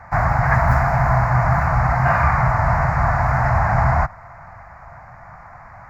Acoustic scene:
subway